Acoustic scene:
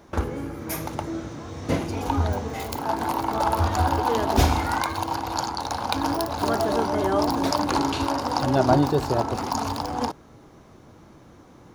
cafe